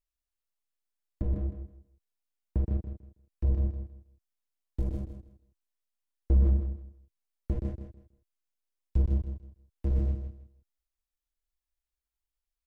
Some "access denied" tones generated with NI Massive.